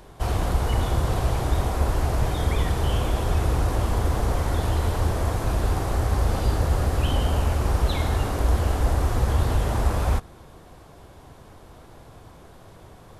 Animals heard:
Gray Catbird